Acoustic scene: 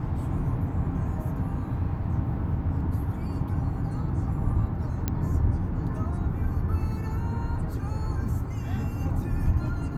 car